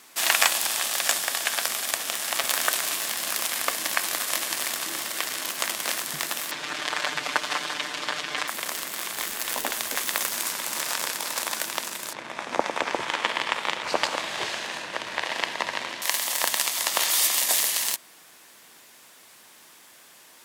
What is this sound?
Sizzle Milk burning in a pan
boil, cook, fry, frying, gas, hot, milk, oil, pot, sizzle, steam